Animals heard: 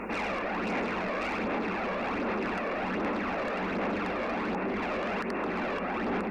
Black-capped Chickadee, Northern Cardinal